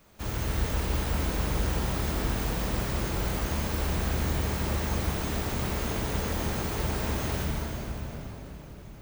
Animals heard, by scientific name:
Poecilimon nobilis